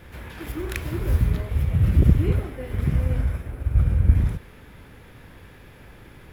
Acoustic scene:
residential area